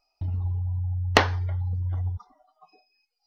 Foley- Face Punch #2
This a sound effect I made that I find actually quite well, considering I just started foley.
Hit, Punch, Face, Hard